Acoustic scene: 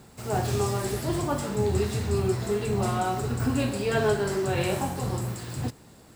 cafe